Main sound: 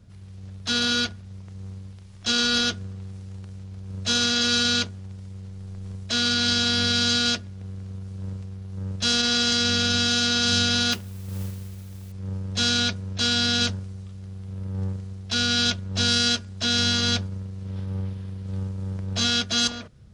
doorbell